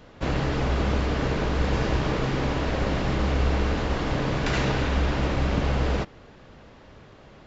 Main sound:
fan